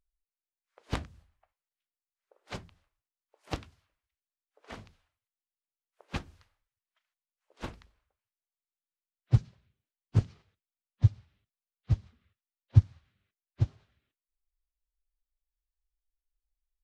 Whoosh Swipe Fight Sounds Sword Air
preamp, UA, MKH416, Whoosh, Air, sennheiser, Sword, Swipe, studio-recording, Sounds, shotgun-mic, Fight, universal-audio